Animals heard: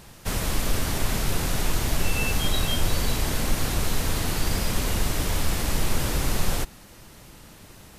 Black-throated Blue Warbler, Hermit Thrush